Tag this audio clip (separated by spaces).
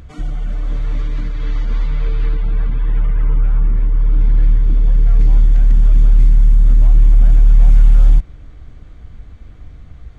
ambience eerie electronic intro processed scary soundscape